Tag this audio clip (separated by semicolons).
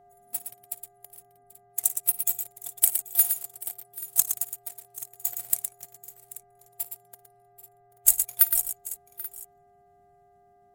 llaves; llavero; ring; key; run; metal